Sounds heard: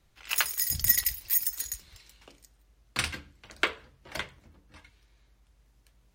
door open close, keychain